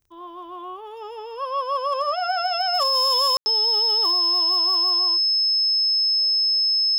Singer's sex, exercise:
female, arpeggios